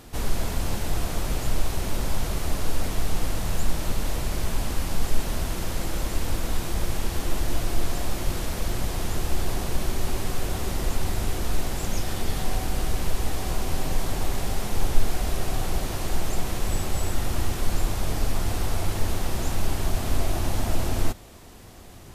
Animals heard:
Black-capped Chickadee, Golden-crowned Kinglet